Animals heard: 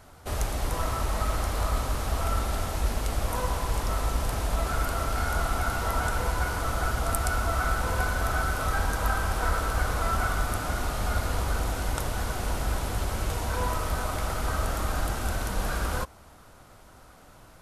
Canada Goose